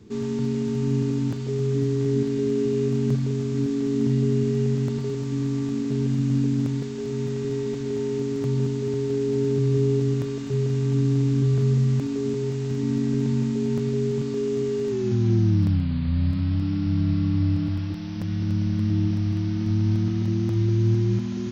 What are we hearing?
spaceship engine2
Unusual drone with artifacts created by altering header of non-audio file and processing.